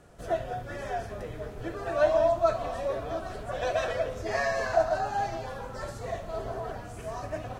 Extended teenage or older voices, party, Canadian, distant (2011). Sony M10.